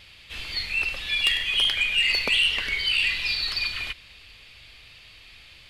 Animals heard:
Red-billed Leiothrix